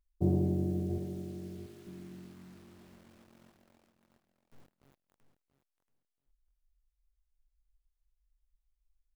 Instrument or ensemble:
timpani